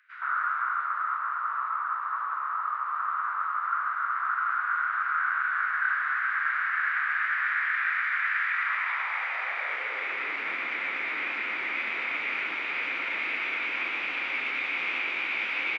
This is version 2 of the previous uploaded Arctic Winds, the 2nd LFO now manipulates the rate of the first LFO correctly. (I used 2 low frequency operators (LFO) on a Low Pass Filter (24db) on a generic pink noise sound with medium resonance settings, one of these LFO's was manipulating the other one with a random ramp, to make it sound more diverse and realistic. I put an aditional long envelope on the q (resonance) also, not to mention some chorus at a low tempo to make it kinda binaural with a stereo delay at a short time setting...) I hope you enjoy it!